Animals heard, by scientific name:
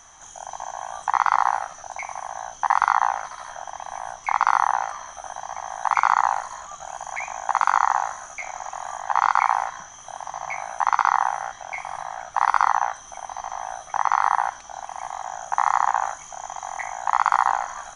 Leptodactylus fuscus, Phyllomedusa sauvagii, Pithecopus azureus